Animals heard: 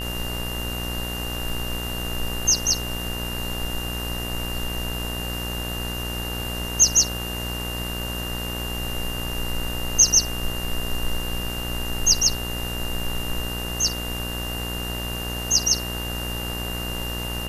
American Pipit